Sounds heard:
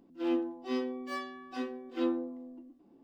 bowed string instrument, musical instrument, music